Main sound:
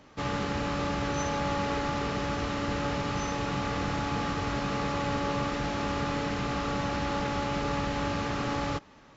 fan